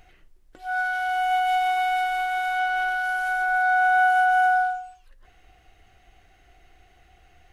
overall quality of single note - flute - F#5
Part of the Good-sounds dataset of monophonic instrumental sounds.
instrument::flute
note::Fsharp
octave::5
midi note::66
good-sounds-id::118
dynamic_level::p
Fsharp5, flute, good-sounds, multisample, neumann-U87, single-note